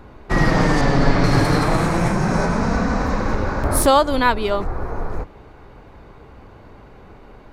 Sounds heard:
fixed-wing aircraft and airplane, aircraft, vehicle